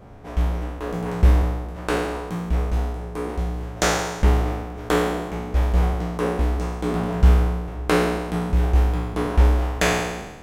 7/8 slow daf rythm with rode NT4 mic, presonus preamp